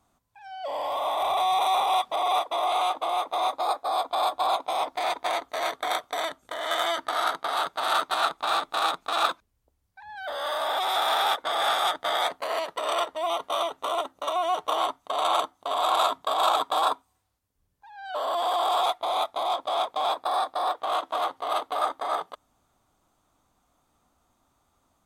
190208 chicken hen
My mother-in-law's hen is going to lay an egg....
Hen, Chick, Chicken